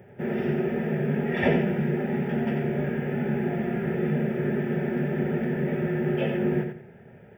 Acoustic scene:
subway